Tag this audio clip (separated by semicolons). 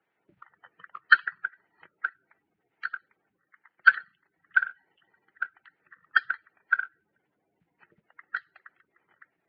wooden; adpp; mobile; windplay